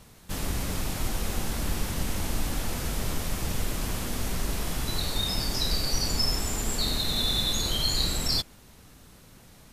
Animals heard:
Winter Wren